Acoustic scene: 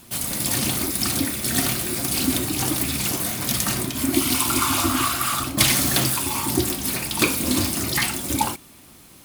kitchen